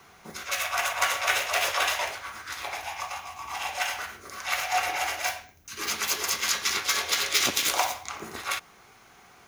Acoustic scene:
restroom